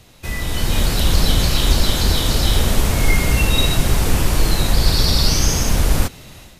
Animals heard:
Black-throated Blue Warbler, Hermit Thrush, Ovenbird, Red-eyed Vireo